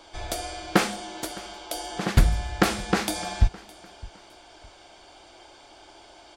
trip hop-09
trip hop acoustic drum loop